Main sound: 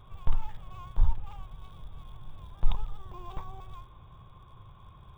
mosquito